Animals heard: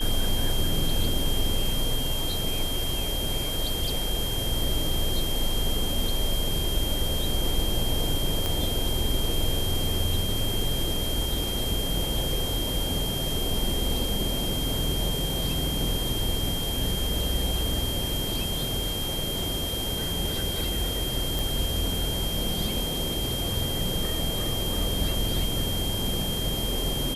Erckel's Francolin, House Finch, Red-billed Leiothrix